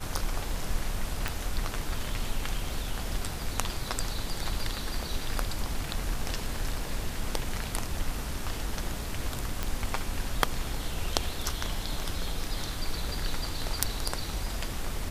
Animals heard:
Black-throated Green Warbler, Ovenbird, Purple Finch